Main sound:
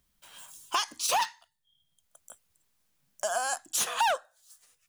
sneeze